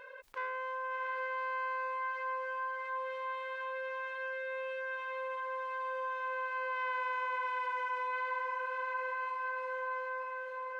Trumpet - C5 - bad-pitch
Part of the Good-sounds dataset of monophonic instrumental sounds.
instrument::trumpet
note::C
octave::5
midi note::60
good-sounds-id::2886
Intentionally played as an example of bad-pitch